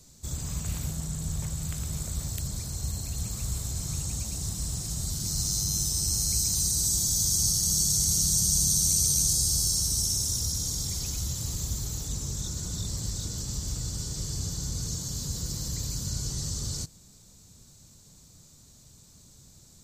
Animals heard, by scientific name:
Neotibicen davisi